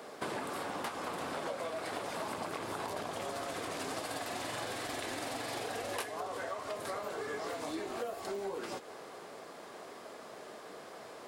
Bar de Seu André a noite - Bar do Seu André at night
Homens conversam, dão risadas e jogam dominó, enquanto carros passam buzinando e pessoas conversando.
Gravador por: Bruna Maria
Equipamento: Tascam DR 40
Data: 24/Mar/2015
Hora: 19h38
Men talk, laugh and play dominoes, while cars pass honking and people talking.
Recorded by: Bruna Maria
Equipment: Tascam DR 40
Date: Mar/24 /2015
Time: 7:38 p.m.
bar, carros, cars, conversas, conversations, field-recording, homens, men, moto, motorcycle, people, pessoas